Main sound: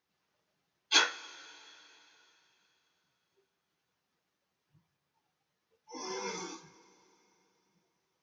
sniff